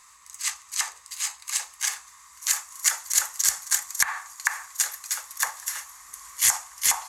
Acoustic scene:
kitchen